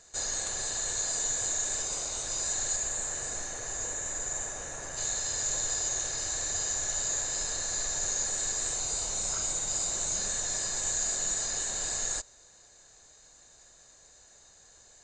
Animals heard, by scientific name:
Leptodactylus notoaktites, Phyllomedusa distincta